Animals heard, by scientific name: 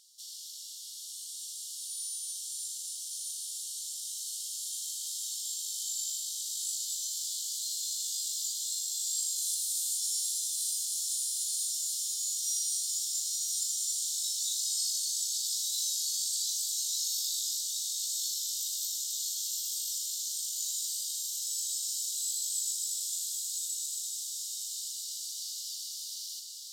Neotibicen canicularis